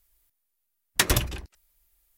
An office door closing.
close, closing, door, office